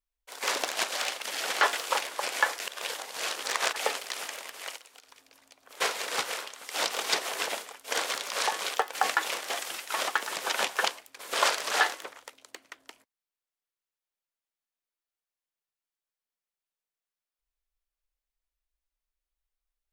Trash sorting small
sorting through a trash can
clang, garbage, sorting, Trash, can, small